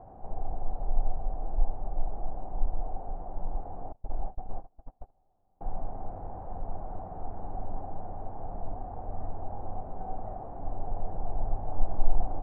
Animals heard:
Black-throated Blue Warbler